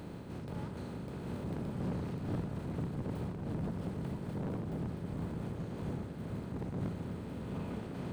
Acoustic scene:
park